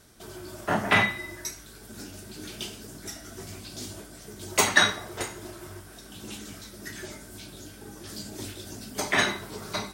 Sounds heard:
cutlery dishes, running water